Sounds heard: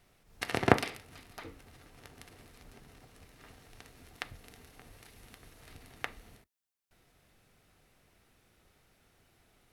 crackle